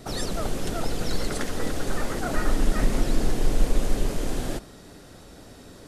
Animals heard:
Hawaii Amakihi